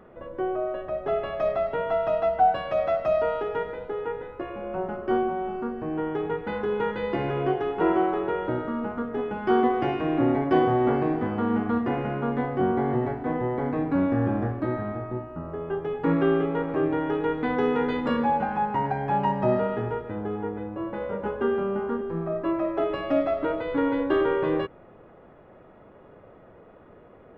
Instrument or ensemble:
solo piano